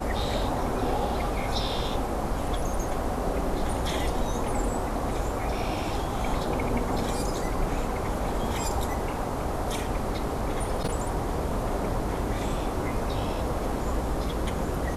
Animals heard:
Common Grackle, Red-winged Blackbird, unidentified bird